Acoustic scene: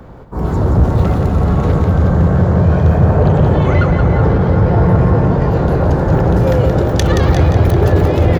residential area